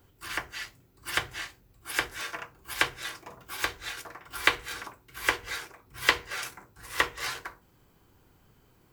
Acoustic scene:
kitchen